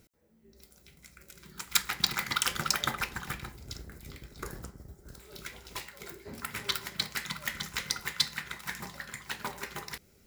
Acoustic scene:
restroom